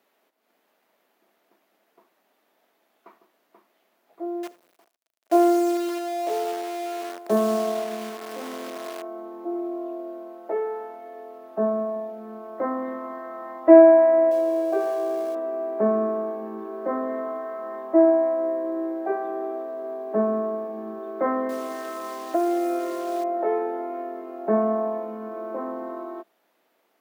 Playing a Pleyel piano, with some background noise